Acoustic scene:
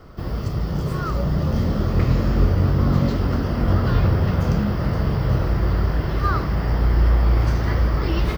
residential area